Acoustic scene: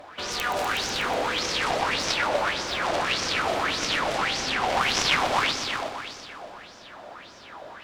crowded indoor